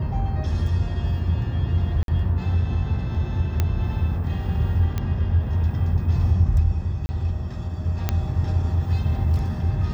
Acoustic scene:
car